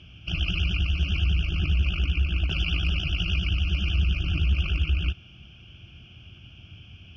I like simulation or experiments creating sounds that remind of Engines.